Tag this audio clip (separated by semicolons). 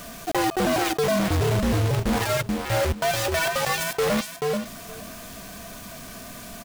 bass; kat; leftfield; electro; chords; acid; synth; idm; glitch; thumb; alesis; micron; beats; base; ambient